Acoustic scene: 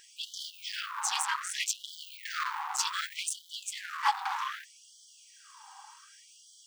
car